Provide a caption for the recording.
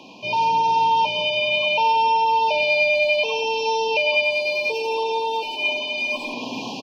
Fire engine Sirens
A collection of Sirens.